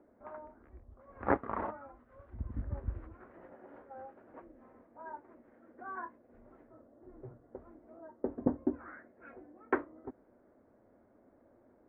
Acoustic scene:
kitchen